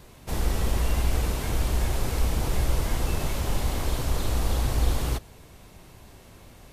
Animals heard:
Ovenbird